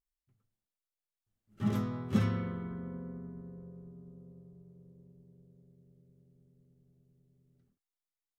Nylon guitar - spanish pattern - E major
Spanish musical motif with classical guitar (nylon strings)
chord, spanish, guitar, classical, string, acoustic, music, major, nylon, e, f